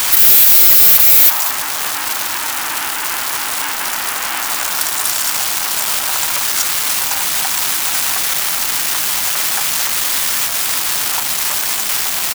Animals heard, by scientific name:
Pycnogaster jugicola